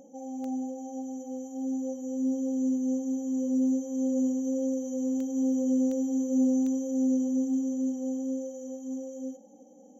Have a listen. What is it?
A very soft bell chime that fades out. Sounds very calm, could be used as a smooth notification. Recorded with Ableton Live.
bell, bleep, calm, ding, evolving